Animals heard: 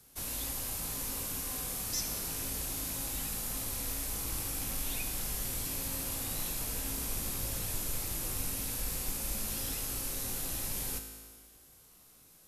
Hawaii Amakihi, House Finch